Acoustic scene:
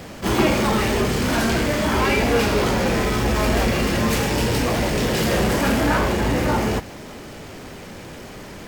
crowded indoor